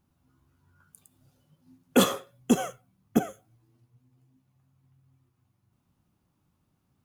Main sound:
cough